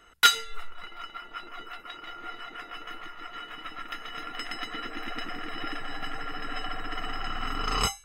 Recorded with H4n - Dropped a biscuit tin lid and recorded as it rotated to a stop. This version spun for the longest period.